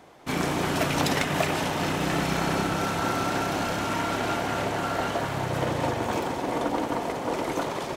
De moto pela cidade entre transito e obras | By motorcycle through the city between traffic and works
Sons do Caminho. De moto-taxi pela cidade. Motor, calor, sol. Trânsito, carros, motos, caminhão. Cidade, asfalto, freio.
Gravado em Belém, Pará, Amazônia, Brasil. Gravação parte do projeto Banco Sonoro Amazônico. Em mono com Zoom H6.
// projeto Banco Sonoro Amazônico
Ao utilizar o arquivo, fazer referência ao Banco Sonoro Amazônico.
Autor: José Viana
Ano: 2022
Way Sounds. By motorcycle taxi around the city. Engine, heat, sun. Traffic, cars, motorcycles, truck. City, asphalt, curb.
Recorded in Belém, Pará, Amazon, Brazil. Recording part of the Banco Sonoro Amazônico project. In stereo with Zoom H6.
// Amazon Sound Bank project
When using the file, make reference to Banco Sonoro Amazônico.
Year: 2022
carros, cidade, city, deslocamento, engine, landscape, maquina, moto, motor, motorcycle, paisagem, speed, transformacao, transformation, transit, transito, velocidade